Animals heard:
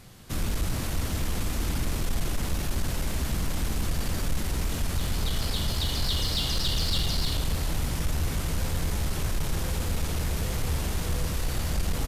Dark-eyed Junco, Mourning Dove, Ovenbird